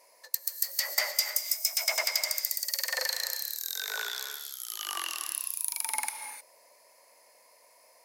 Comb Tooth FX
sci-fi, synth, psytrance, synthesis, sound-design, sfx, effect, noise, Psy, fx, psychedelic, digital